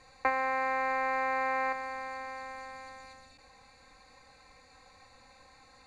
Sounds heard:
keyboard (musical), musical instrument, music